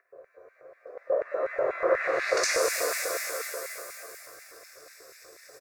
Stuhl - Polster, hinsetzen
Sitting down on an upholstered chair
chair, field-recording, sit, sitting, upholstery